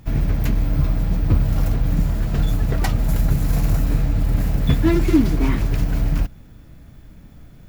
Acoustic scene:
bus